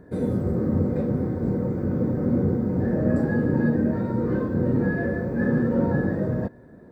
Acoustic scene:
subway